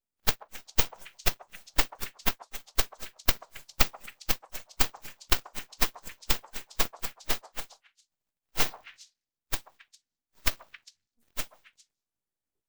Salsa Eggs - Blue Egg (raw)
These are unedited multihit rhythm eggs, and unfortunately the recording is a tad noisy.
egg, latin, multi-hit, percussion, plastic, rhythm, samples, unedited